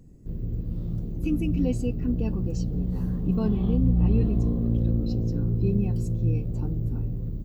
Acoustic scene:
car